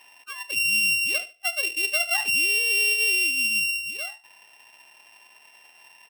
sonido silbar grabado en aire libre
aire, ruido, libre